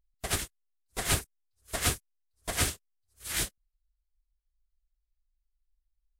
Walking in the sand.